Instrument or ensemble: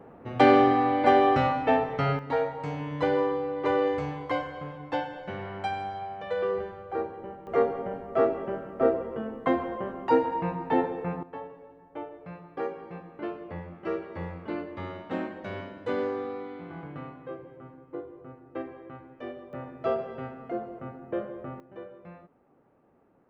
solo piano